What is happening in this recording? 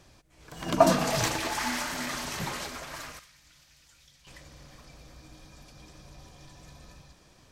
Pulling a WC chain
This sound was recorded at the Campus of Poblenou of the Pompeu Fabra University, in the area of Tallers in men bathroom, corridor A .It was recorded between 14:00-14:20 with a Zoom H2 recorder. The sound consist in a liquid and low frequency sound produced when the water flows on the bath.
bath, bathroom, campus-upf, chain, UPF-CS12, water